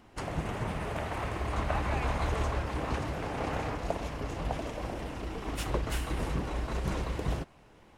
river barge or big truck machinery pass by close metal hit link up
pass, truck, machinery, barge, river